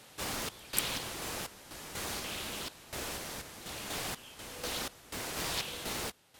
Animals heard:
Red-eyed Vireo